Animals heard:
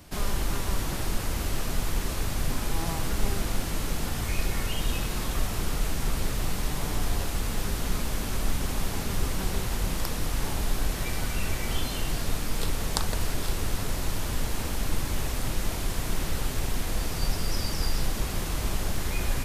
Swainson's Thrush, Yellow-rumped Warbler